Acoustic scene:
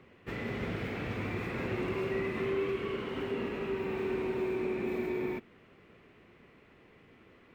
subway station